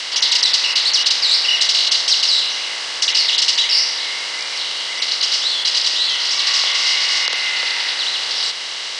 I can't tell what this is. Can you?
Morning Sound shot from Tunisia.
morning, birds, rooster, dawn